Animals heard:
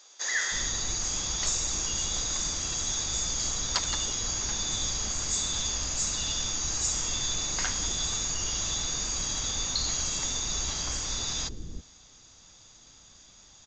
Buff-throated Woodcreeper